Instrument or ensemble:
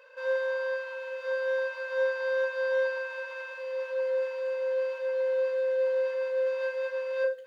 baroque tenor recorder